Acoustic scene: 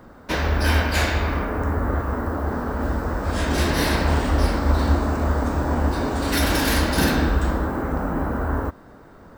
elevator